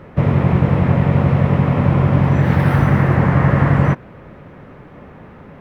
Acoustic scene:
street